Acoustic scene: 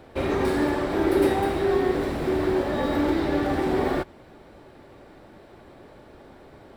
subway station